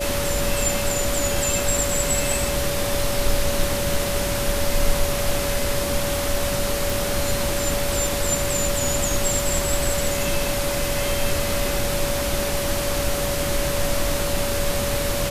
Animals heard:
Golden-crowned Kinglet, Red-breasted Nuthatch